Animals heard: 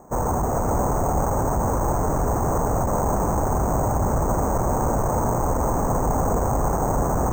unidentified bird